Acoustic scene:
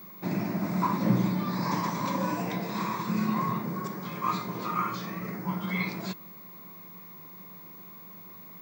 elevator